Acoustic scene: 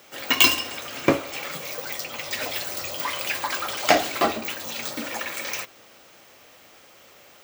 kitchen